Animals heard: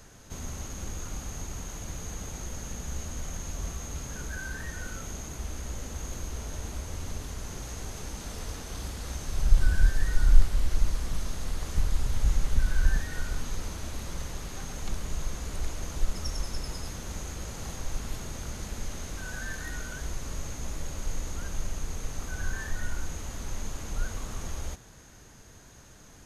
Long-tailed Manakin, Melodious Blackbird, Rufous-tailed Hummingbird